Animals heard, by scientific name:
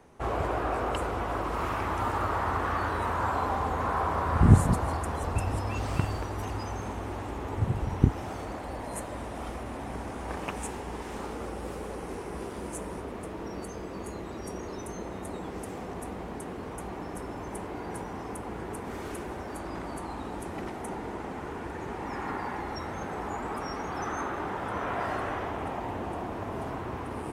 Yoyetta humphreyae